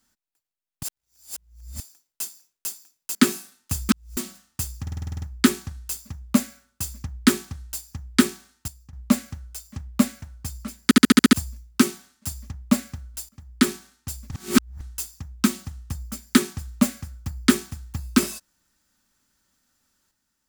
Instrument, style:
drum kit, pop